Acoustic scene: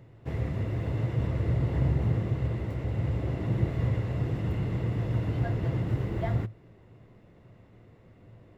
subway